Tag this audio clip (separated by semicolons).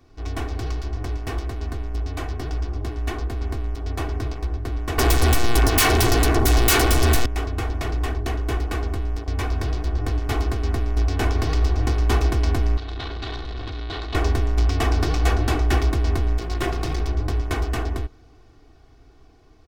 303; bass; drum; drumloop; loop; sequence; tekno